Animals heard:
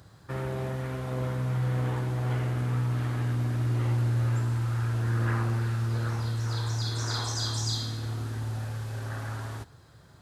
Black-capped Chickadee, Ovenbird